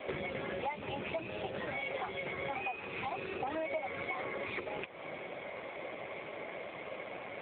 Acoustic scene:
car